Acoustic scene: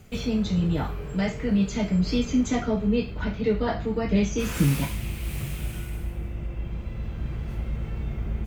bus